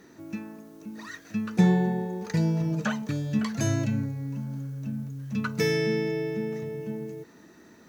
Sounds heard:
acoustic guitar, guitar, plucked string instrument, musical instrument, music